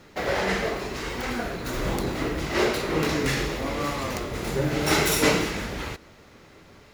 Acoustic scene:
restaurant